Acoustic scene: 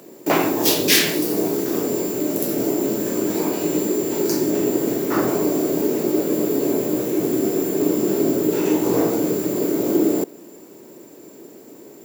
elevator